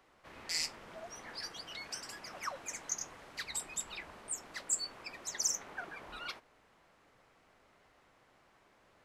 Tui bird, distant Tui birds, background waves
A New Zealand Tui bird singing. The bird sits in a bush close-by and produces various colourful noises with short breaks. Other, more distant Tuis answering. In the background the waves of the ocean, slight wind. The Tui hops from branch to branch. Towards the end a soft cricket.
Post-processing: a soft low-shelf to weaken the noise of the wind.
New-Zealand, bird, field-recording, nature, birdsong